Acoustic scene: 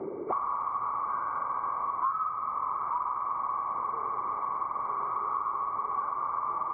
residential area